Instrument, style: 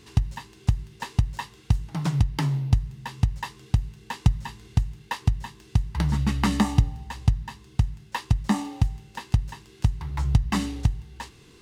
drum kit, latin